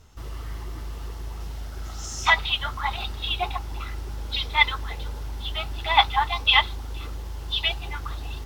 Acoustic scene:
car